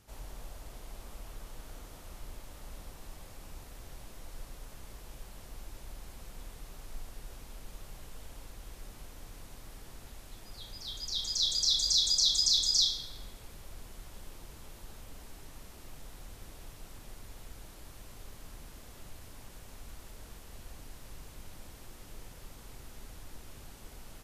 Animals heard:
Ovenbird